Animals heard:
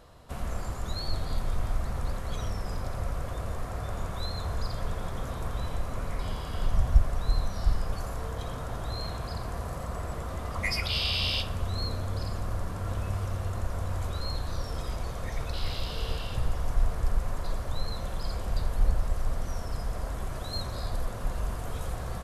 Eastern Phoebe, Red-winged Blackbird